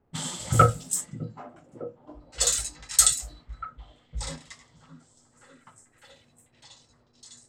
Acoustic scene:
kitchen